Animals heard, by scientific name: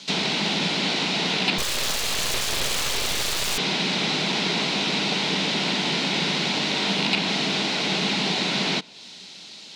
Poecilimon gracilis